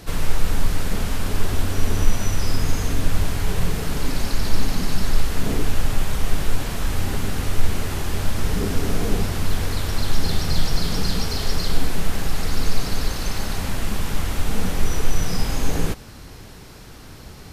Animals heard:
Black-throated Green Warbler, Ovenbird, Swamp Sparrow